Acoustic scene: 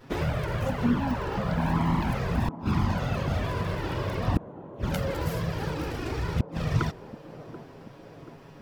street